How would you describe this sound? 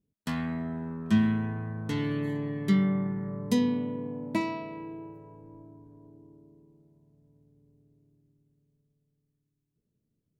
Flamenco Open Strings
Flamenco guitarist just prior to asking why I wanted the open strings played.
acoustic-guitar, flamenco, guitar, instrument, instrumental, nylon-strings, stereo, strings